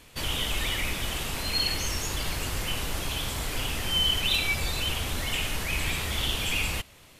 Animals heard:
American Robin, Hermit Thrush, Hermit Warbler